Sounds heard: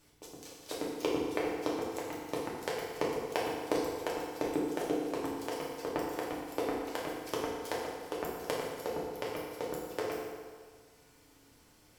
run